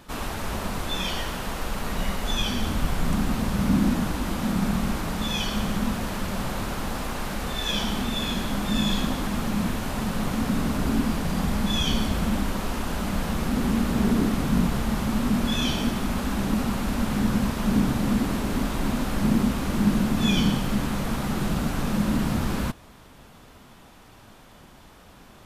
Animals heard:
Blue Jay